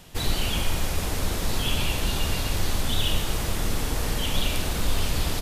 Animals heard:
American Robin, Red-eyed Vireo